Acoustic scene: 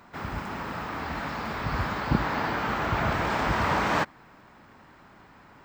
street